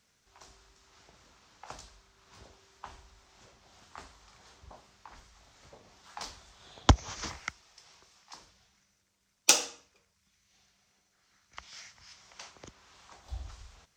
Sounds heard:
footsteps, light switch